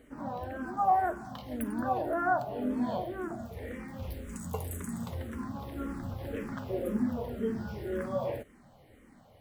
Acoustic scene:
restaurant